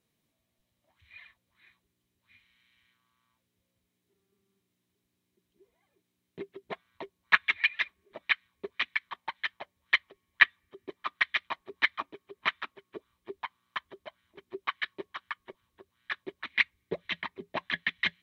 Some wah wah guitar I recorded for a video, sharing the guitar take from the track. Tascam DR-40 through a digital performer DRV-100 (best mic I had at the time) recording a Stratocaster playing through a Crybaby wah pedal into a Fender Twin Reverb Amp.
crybaby, electric-guitar, fender, guitar, porn-music, stratocaster, twin-reverb, wah-wah